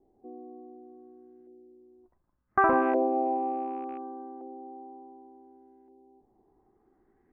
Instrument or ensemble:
electric guitar